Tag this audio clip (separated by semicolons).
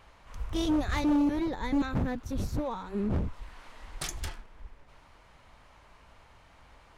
clack; can; garbage-can